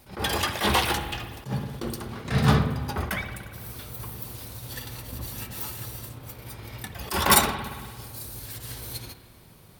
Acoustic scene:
kitchen